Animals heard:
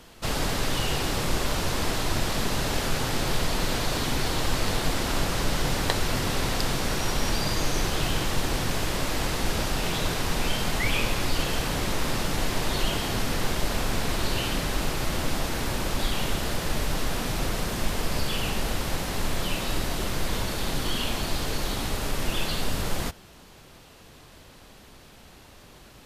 Black-throated Green Warbler, Ovenbird, Red-eyed Vireo, Rose-breasted Grosbeak